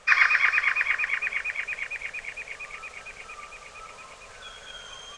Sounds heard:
bird vocalization and bird call and bird song, bird, wild animals, animal